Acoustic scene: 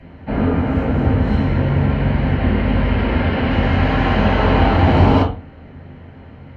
residential area